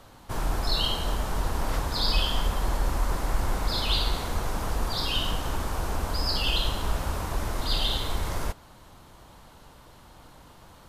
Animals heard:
Red-eyed Vireo